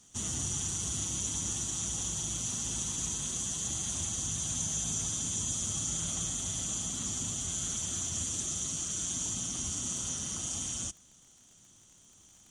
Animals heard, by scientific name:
Cicada barbara